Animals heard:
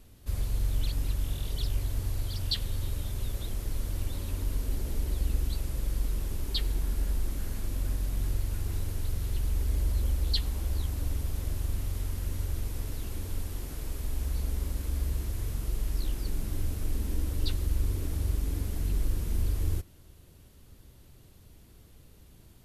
Eurasian Skylark, House Finch, Japanese Bush Warbler